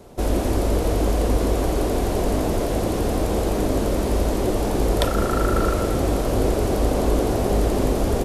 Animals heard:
Downy Woodpecker